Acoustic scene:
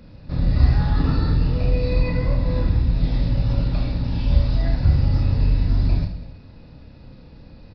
car